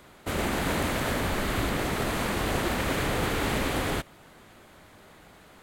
porto 19-05-14 quiet to moderate waves on rock beach close recording
Quiet day, close recording of the breaking waves.
waves, walking, rock, sand-beach, vilanova-de-gaia, beach, breaking, Oporto, wave, atlantic, ocean, Duero, sounscape, surf, Douro, soundman, binaural, sea, cavern, Porto